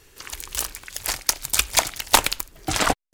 Pumpmkin Guts 9 falling out
Pumpkin Guts Squish
guts, pumpkin, squish